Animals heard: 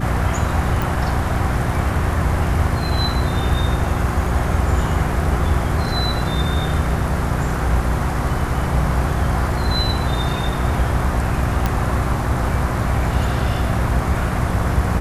Black-capped Chickadee